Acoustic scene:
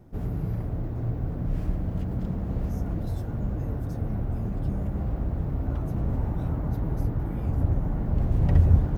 car